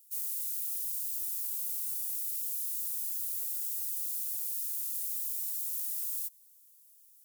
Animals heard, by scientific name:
Barbitistes ocskayi